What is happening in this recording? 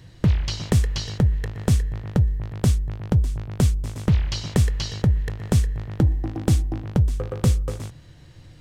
Sicily House Extra
Sicily House Beats is my new loop pack Featuring House-Like beats and bass. A nice Four on the Floor dance party style. Thanks! ENJOY!
chilled-house, house, bassy, dance, italy, 125bpm, four-on-the-floor, beat